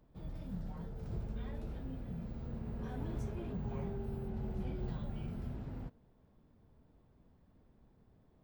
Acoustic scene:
bus